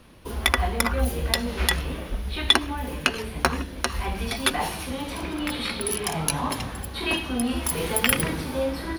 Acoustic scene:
restaurant